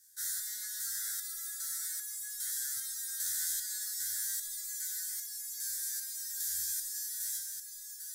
Sounds of an alka-seltzer (or other frizzing product) dropped in a glass of water and fizzling. Sound recorded with a Shure CM52 microphone and an iTrack Solo USB interface.